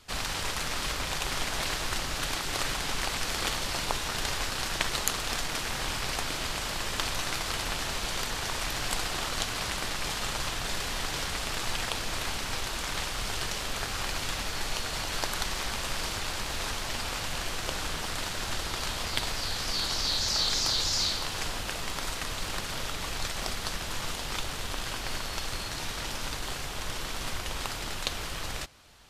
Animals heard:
Black-throated Green Warbler, Ovenbird